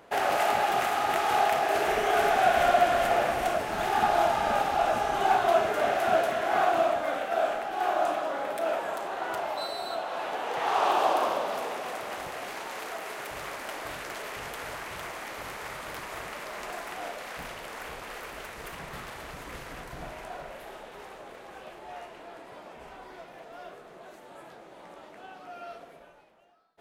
This is an extract of a sound recording I made at the Brentford vs Swansea match on 12th September 2006, which I used to open the play "There'll always be a Brentford" performed at the Questors Theatre, Ealing, London in November 2006.
The play commemorates 100 years of Brentford FC at its present home Griffin Park.
This extract happened around six minutes into the game when, briefly, Brentford were in control. They lost the game 2-0. The referee for the game was Graham Poll, who was still trying to repair his reputation after his handling of the Australia-vs-Croatia match in the World Cup in Germany.